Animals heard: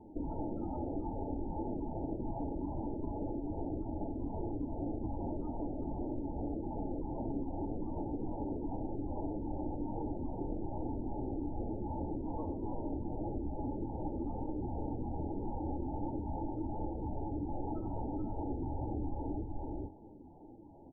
Canada Goose